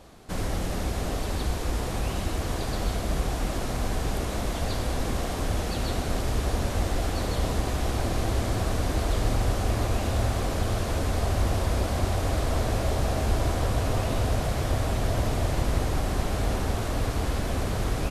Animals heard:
American Goldfinch, Great Crested Flycatcher